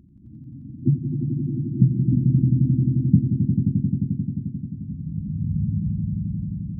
Sounds are very ofen a continous wave (cw) which is modulated by a frequency or by amplitude, E.g. 1 kHz is modulated by 10 Hz, A good example is the human voice. Now, I will give you an idea about the wide number of modulations. I recorded the sound of knixing scissors, held close to a microphone: ´siks-six-knix-six-ix...etc. After recording, the signal is amplificated and edited in some eight steps and various modulation steps have changed the tiny six-icks-tix to the sound of a nature catastrophy. Is that possible? Yes, listen to my posting
basics, educational, experimental, modulation, sound